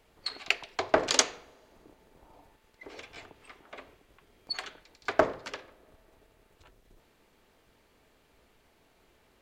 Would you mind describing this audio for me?
door opened and closes